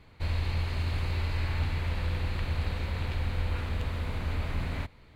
Construction work in Jyväskylä, central Finland 8 o'clock am.
Jyv, construction, work, skyl